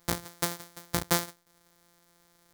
Combo Break 2
Combination break made in FL Studio 20.
beat, beats, breakbeat, combo, dnb